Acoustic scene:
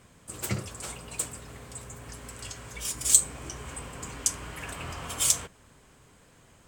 kitchen